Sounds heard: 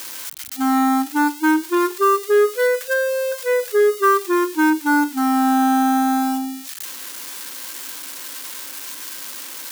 wind instrument and woodwind instrument, musical instrument, music